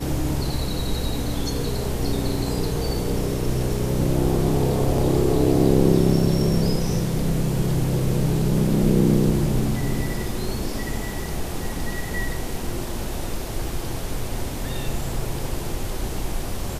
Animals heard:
Black-throated Green Warbler, Blue Jay, Ovenbird, Winter Wren